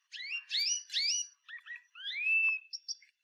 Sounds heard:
chirp and tweet, bird vocalization and bird call and bird song, bird, wild animals, animal